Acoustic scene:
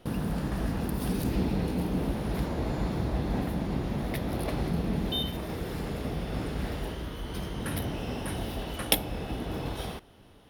subway station